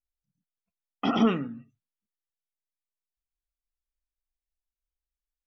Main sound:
throat clearing